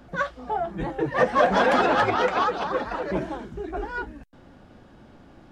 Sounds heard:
laughter, human voice